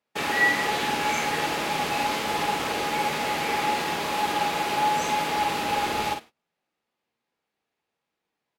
Loudest test of Sirenes this year in Bratislava, Slovakia as I heard through opened window. Recording is slightly windy. I used Nagra Ares-M with red mic.